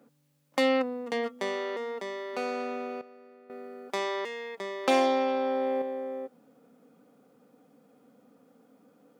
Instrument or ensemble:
acoustic guitar